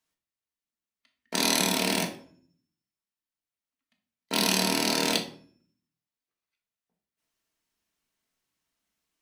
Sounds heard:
tools